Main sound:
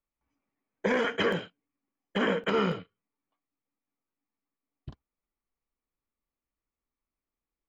throat clearing